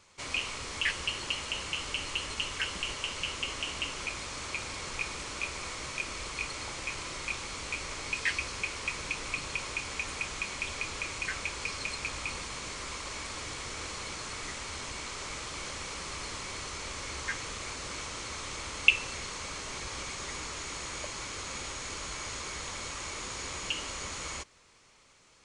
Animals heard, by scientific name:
Sphaenorhynchus surdus